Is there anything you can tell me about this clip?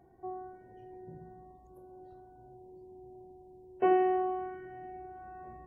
Piano Note 1
F-sharp piano.
{"fr":"Note de Piano 1","desc":"Un Fa dièse joué au piano.","tags":"piano fa diese note musique instrument"}